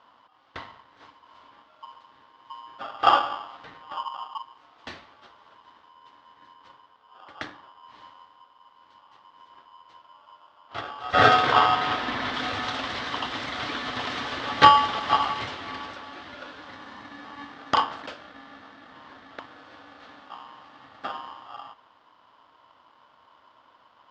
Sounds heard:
door open close, footsteps, light switch, toilet flushing